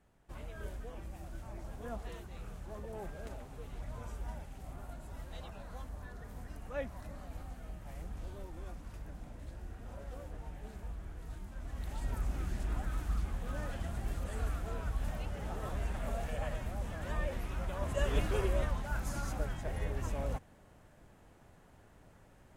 Festival Crowd 01
Festival Crowd LOOP 1/2. Recorded at the O2 Wireless Festival in Leeds
2006. Recorded with the Microtrack 2496 recorder.
audience, concert, festival, gig, crowd, atmosphere